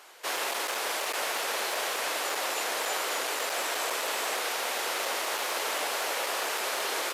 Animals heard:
Golden-crowned Kinglet, Mountain Chickadee